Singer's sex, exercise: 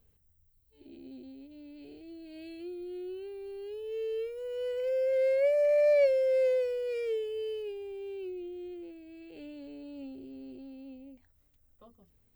female, scales